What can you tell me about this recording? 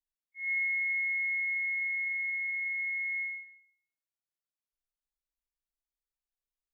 FM trench whistle2
By request - this is an FM synth approximation of the sound a two toned whistle would make. Similar to police whistles and the ones used in trench warfare of WWI.
Tones based around 2100Hz
fm, synth, two-tone, whistle